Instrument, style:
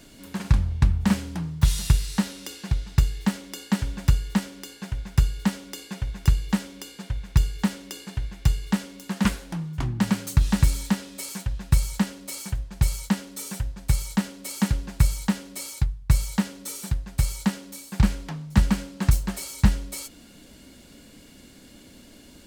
drum kit, jazz